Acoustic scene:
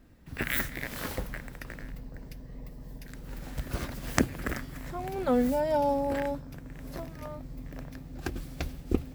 car